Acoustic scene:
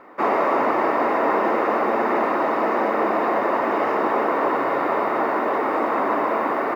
street